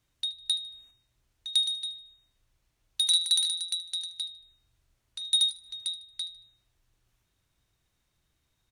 Glass Bell Ringing
I managed to get ahold of my grandmother's bell collection. Most of these are very small and high pitched, but this one is bigger and makes a very full, glassy ding.
Bell, Ding, Roll